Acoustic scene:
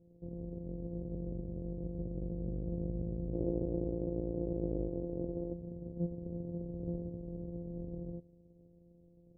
bus